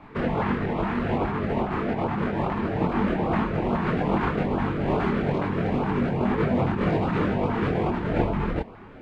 air conditioning 5
Hum of two air conditioning split-systems (outdoor part).
Recorded 2012-10-13.